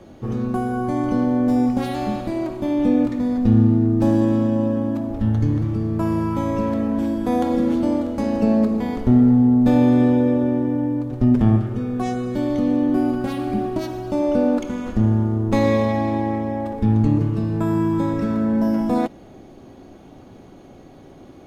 Acoustic guitar in B minor - A major, played by surplus
instrumental, music, guitar, experimental, surplus, cleaner, improvised, acoustic, chords